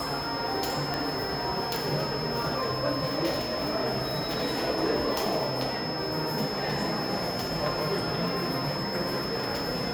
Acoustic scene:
crowded indoor